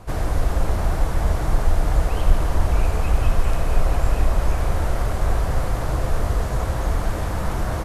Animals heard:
unidentified bird